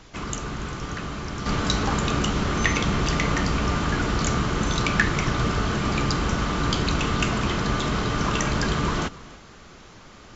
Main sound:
pump